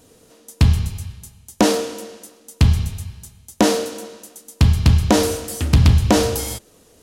Slow Drum Loop Transition
A slow drum loop ending with a transition to the next measure. Created with Guitar Pro 6 Trail Version.
Slow, snare, drumkit, loop, beat, music, kit, drum, instrument, transition